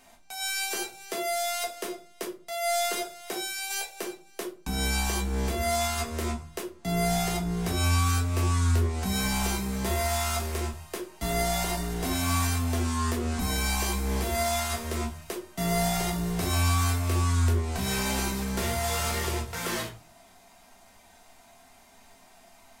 this song is a song I made in garageband and it doesn't sound like a theme it sounds like a song